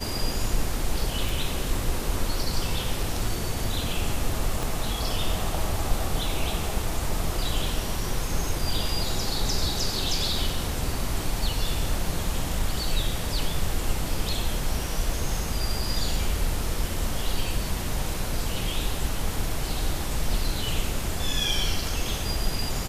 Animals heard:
Black-throated Green Warbler, Blue Jay, Ovenbird, Red-eyed Vireo